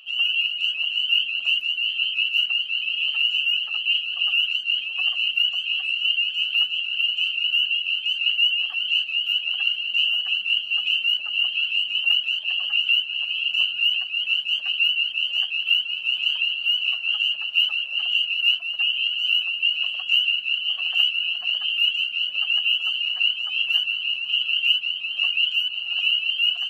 Holy crap these little frogs are loud!! Recorded at a pond near our house.